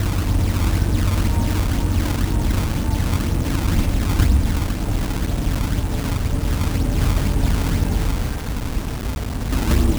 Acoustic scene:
bus